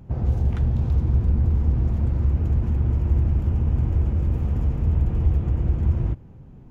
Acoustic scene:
car